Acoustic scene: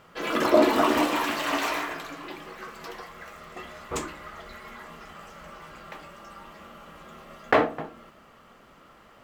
restroom